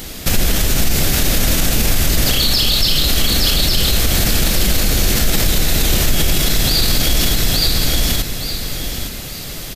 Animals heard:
Eastern Wood pewee, Mourning Warbler, White-throated Sparrow